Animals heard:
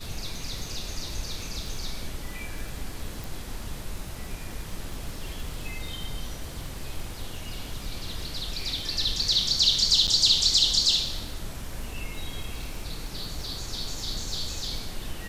American Robin, Ovenbird, Wood Thrush